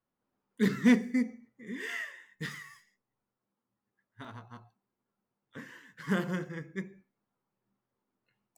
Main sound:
laughter